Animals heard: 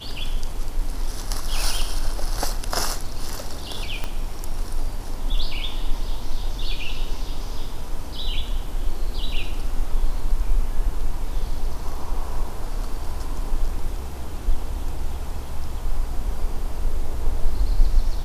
Black-throated Green Warbler, Chestnut-sided Warbler, Ovenbird, Red-eyed Vireo